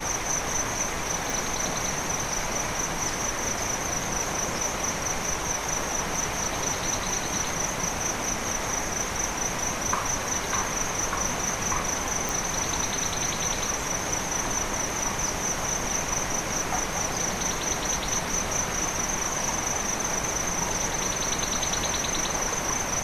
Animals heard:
African Bare-eyed Thrush